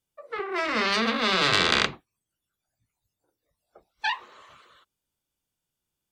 This is the sound of a common household door squeaking as it is being opened or closed.
This file has been normalized and most of the background noise removed. No other processing has been done.